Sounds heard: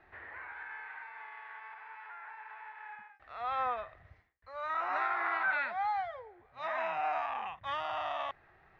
screaming, human voice